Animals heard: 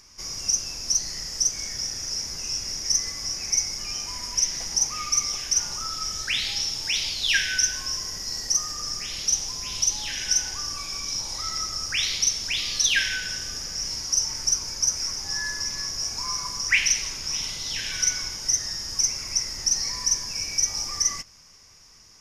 Black-faced Antthrush, Dusky-capped Greenlet, Gray Antbird, Hauxwell's Thrush, Screaming Piha, Thrush-like Wren, unidentified bird